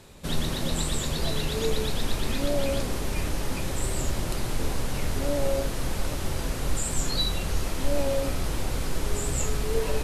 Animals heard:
Andean Solitaire, unidentified bird